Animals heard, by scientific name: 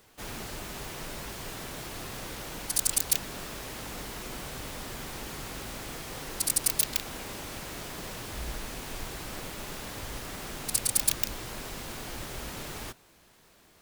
Poecilimon paros